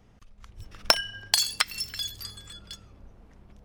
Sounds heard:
shatter, crushing, glass